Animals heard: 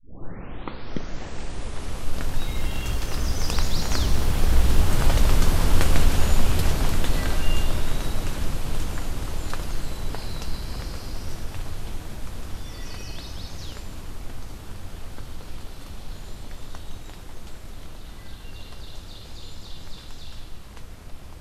Black-throated Blue Warbler, Blackburnian Warbler, Cedar Waxwing, Chestnut-sided Warbler, Eastern Wood pewee, Ovenbird, Wood Thrush